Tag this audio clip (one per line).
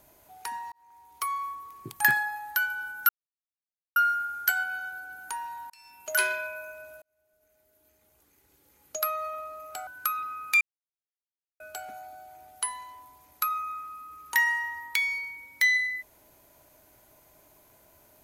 background-sound
box
creepy
dramatic
ghost
Gothic
haunted
Music
nightmare
phantom
scary
sinister
spooky
suspense
terrifying
terror
weird